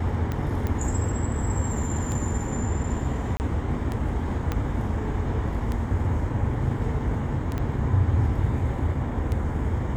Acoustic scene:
residential area